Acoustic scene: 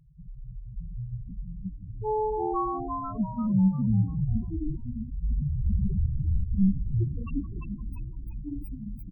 elevator